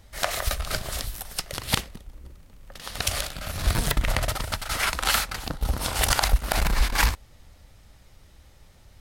PAPER SHUFFLING SCROLL UNROLLING
Unrolling a scroll
paper, scroll, shuffle, unrolling